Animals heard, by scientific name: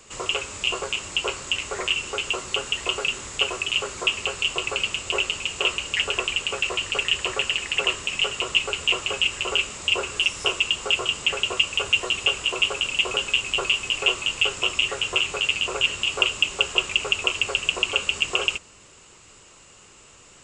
Boana bischoffi, Boana faber, Sphaenorhynchus surdus